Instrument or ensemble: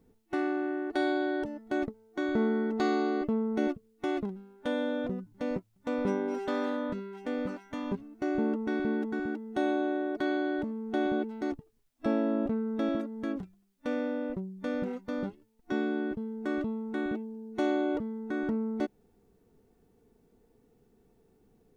acoustic guitar